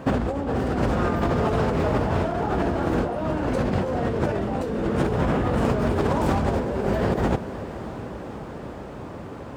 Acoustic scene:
subway station